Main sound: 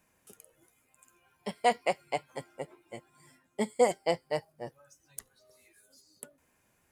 laughter